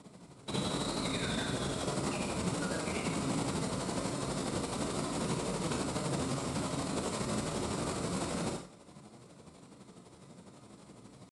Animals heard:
Orange-crowned Warbler, Western Tanager